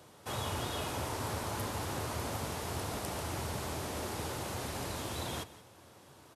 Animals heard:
Veery